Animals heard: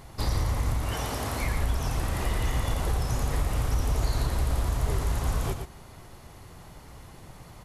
Common Yellowthroat, Gray Catbird